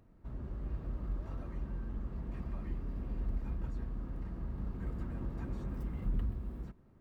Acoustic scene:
car